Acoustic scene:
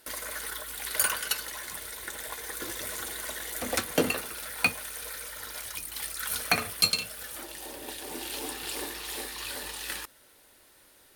kitchen